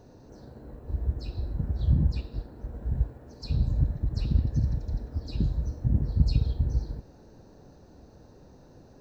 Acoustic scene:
residential area